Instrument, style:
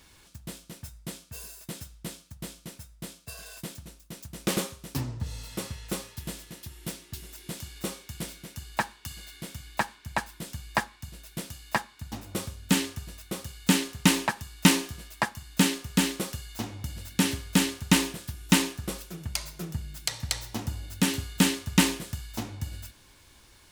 drum kit, afrocuban